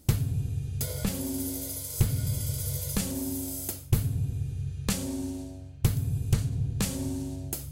beat with snare 4 4 125bpm blobby type kick fizzy hats